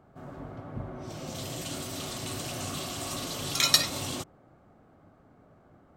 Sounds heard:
cutlery dishes, running water